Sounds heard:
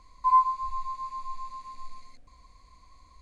keyboard (musical), musical instrument, music